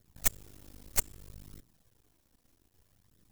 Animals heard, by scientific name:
Eupholidoptera megastyla